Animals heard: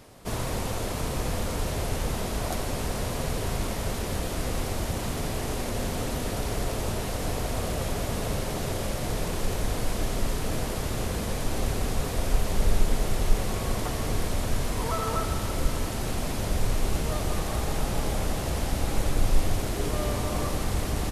Canada Goose